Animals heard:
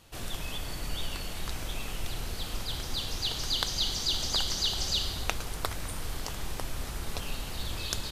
Black-throated Green Warbler, Ovenbird, Scarlet Tanager